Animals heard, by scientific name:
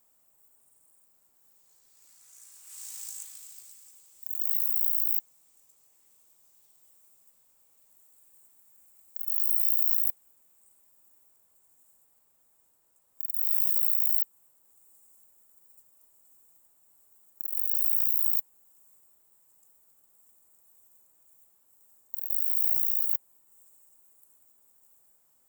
Saga hellenica